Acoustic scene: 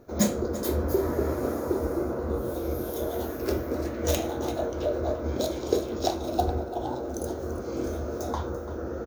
restroom